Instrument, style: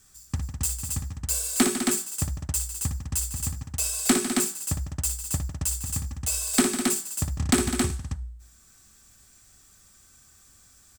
drum kit, funk